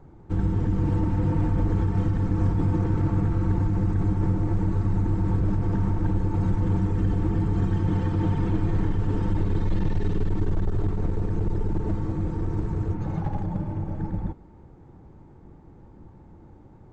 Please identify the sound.
This is not a record. It's faked. I had some four old sound clips, none of them very good. But after mixing them together, the result isn't too bad. You get a sence of realism by all noises that follow an elderly freight train. No star, I know, but I'm sure someone will download because of the slamming, banging, rambling ...
freight, diesel, heavy, train, railway